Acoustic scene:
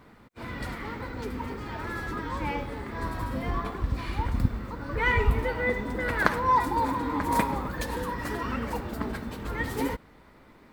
park